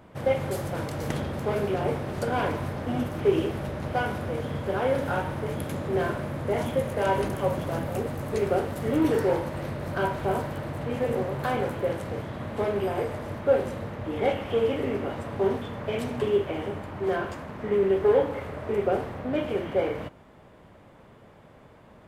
Waiting at Train Station Hamburg-Harburg
Many things are happening here: Atmosphere at the train-station Hamburg-Harburg, announcement and 2 Regio-trains ariving
Station, Train